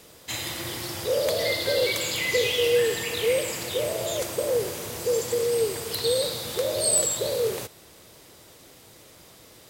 forest after rain 210429 0075
Forest birds singing after rain in april.
ambient, nature, birdsong, bird, ambience, ambiance, spring